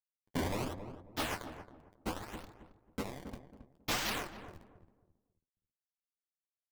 Straw Broom Sweeping Gentle
Sweeping the floor with a straw classic broom gently
broom, sweep